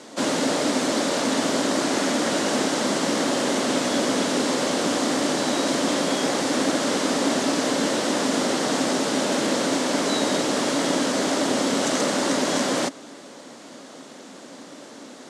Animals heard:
Black-capped Chickadee